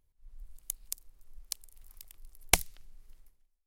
Twigs snapping
A recording of twigs being snapped in a quiet forest.
ambience, crackle, field-recording, forest, Nature, snap, snapping, tree, trees, twig, twigs